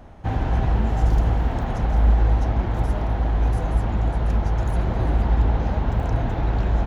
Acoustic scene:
car